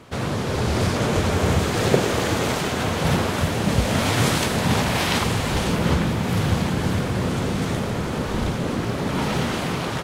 storm sea close
Heavy wind recorded at the coast of western Norway